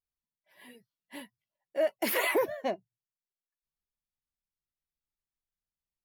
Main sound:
sneeze